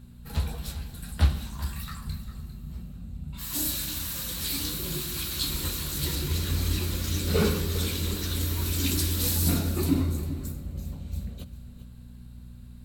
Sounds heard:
footsteps, running water